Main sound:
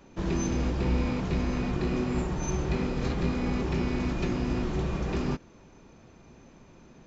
slide rail